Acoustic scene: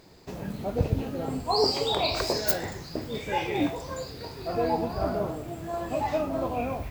park